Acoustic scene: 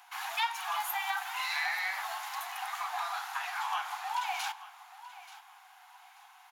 restaurant